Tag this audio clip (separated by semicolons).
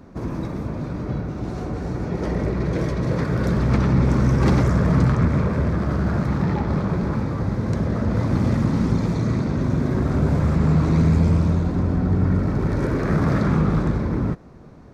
City; Field-Recording; Finland; Finnish-Broadcasting-Company; Katu; Kaupunki; Soundfx; Street; Suomi; Tehosteet; Traffic; Yle; Yleisradio